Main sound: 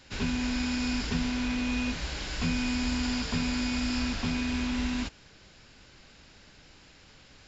slide rail